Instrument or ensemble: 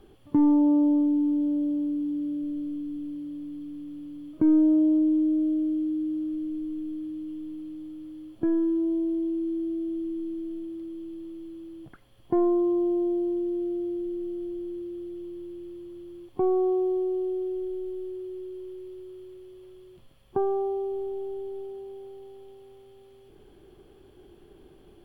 electric guitar